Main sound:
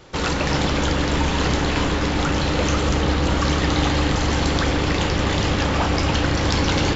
pump